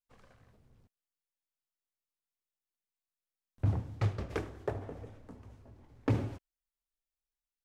trash can plastic bin kick over angrily and bounce on pavement gritty garbage fall out